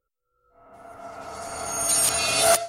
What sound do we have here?
Build Short 01
a short build-up to a crash sound